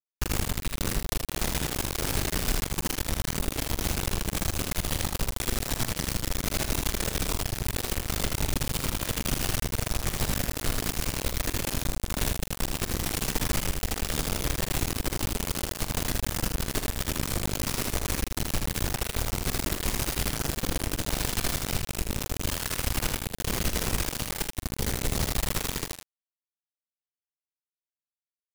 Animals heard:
Black-throated Green Warbler, Scarlet Tanager